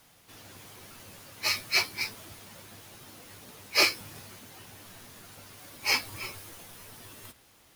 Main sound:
sniff